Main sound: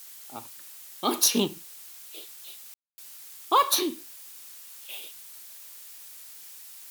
sneeze